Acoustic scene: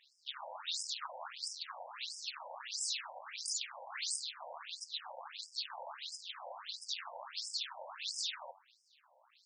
park